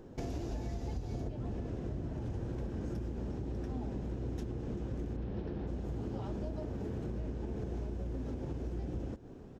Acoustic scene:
subway